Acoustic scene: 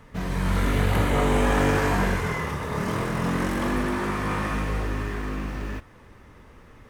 residential area